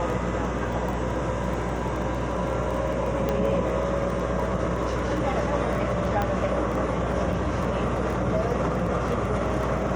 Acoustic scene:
subway